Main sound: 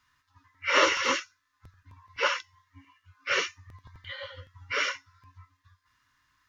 sniff